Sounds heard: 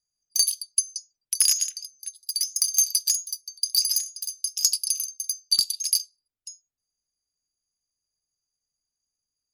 wind chime, chime, bell